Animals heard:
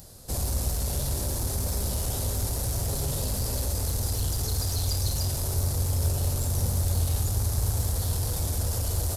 Ovenbird, Red-eyed Vireo